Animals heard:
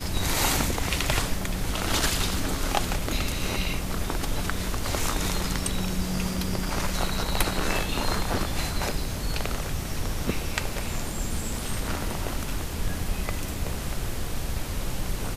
Blackburnian Warbler, Winter Wren